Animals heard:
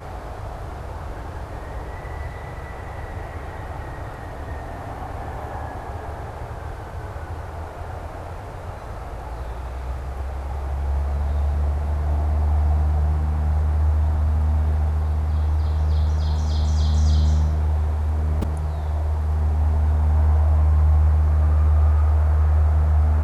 Ovenbird